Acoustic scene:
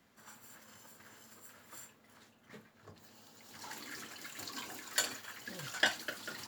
kitchen